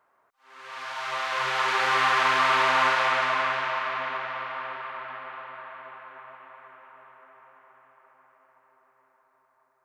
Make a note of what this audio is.
distant rise 3
a dark and distorted riser pad sample